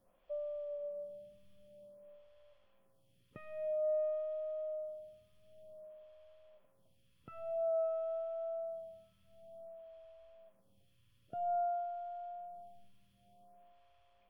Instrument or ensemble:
electric guitar